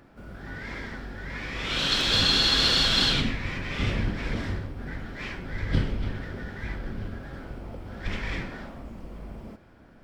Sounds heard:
wind